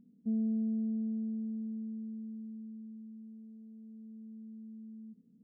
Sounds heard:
bass guitar, guitar, plucked string instrument, musical instrument, music